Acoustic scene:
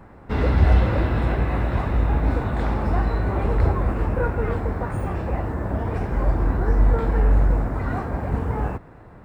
residential area